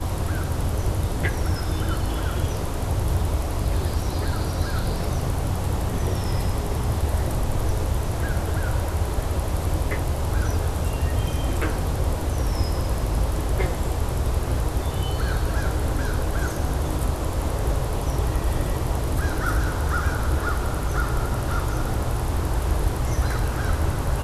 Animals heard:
American Crow, Eastern Kingbird, Red-winged Blackbird, Wood Thrush